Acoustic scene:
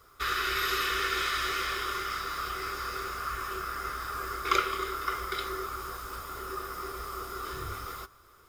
residential area